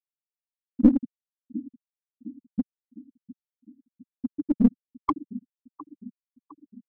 Plastic chair knocked over
Kicked and dropped a plastic chair onto the carpet
Recorded on the Zoom H6
Chair, Kicked